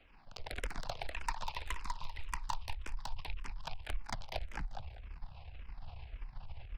Bottle Vowels
Made by shaking a pill bottle and opening and closing the top to modulate the "hallow" sound.
bottle, hallow, plastic, shaker